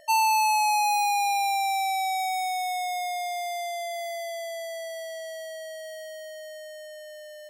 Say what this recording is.
Falling, Comedic, A
Audio of a descending square wave constructed using the Massive synthesizer.
An example of how you might credit is by putting this in the description/credits:
Originally created on 22nd September 2016 using the "Massive" synthesizer and Cubase.
comedy, falling, square, synth